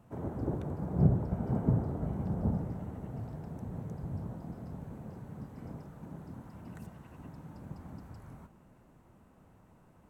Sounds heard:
thunder, thunderstorm